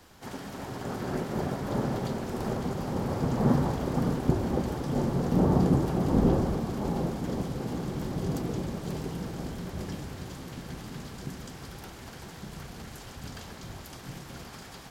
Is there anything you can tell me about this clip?
Running water, thunder, rain building up and dying down. Recorded with Zoom H2